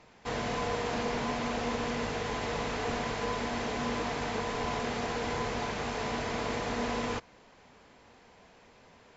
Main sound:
fan